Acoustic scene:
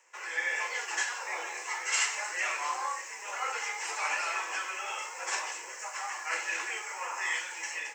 restaurant